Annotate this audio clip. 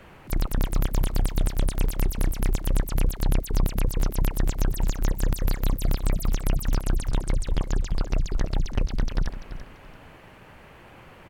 sounds created with modular synthesizer